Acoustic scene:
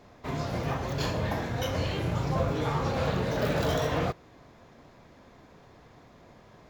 restaurant